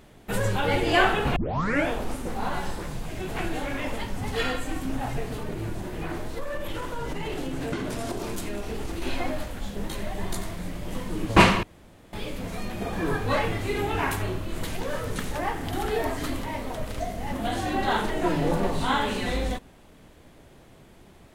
moulay idriss people1
People talking in Moulay Idriss, Morocco